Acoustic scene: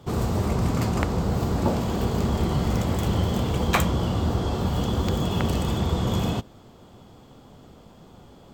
subway